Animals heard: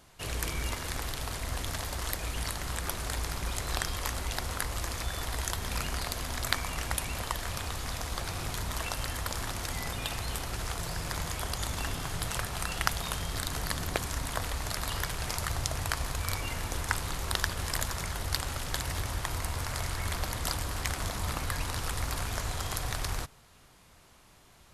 Gray Catbird, Wood Thrush